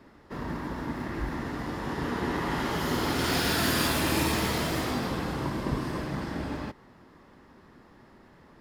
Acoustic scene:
residential area